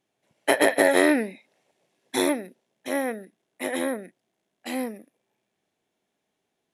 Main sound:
throat clearing